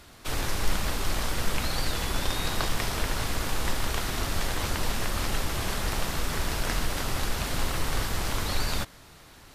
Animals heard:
Eastern Wood pewee